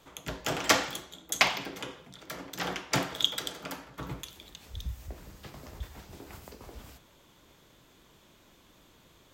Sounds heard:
door open close, footsteps